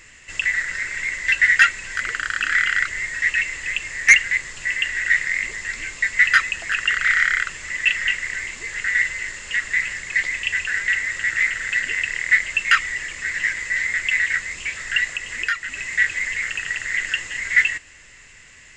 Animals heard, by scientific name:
Boana bischoffi, Leptodactylus latrans, Scinax perereca